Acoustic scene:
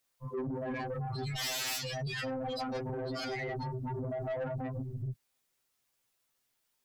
crowded indoor